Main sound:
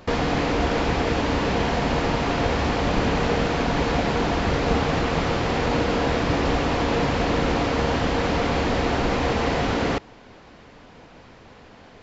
fan